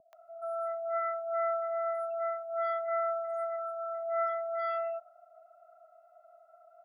Crystal Glass Rim
The sound of a finger being run around the edge of a crystal glass. Heavily processed, but genuine. Recorded on my Walkman Mp3 Player/Recorder
glass, rim, rub, ring, crystal, tone, finger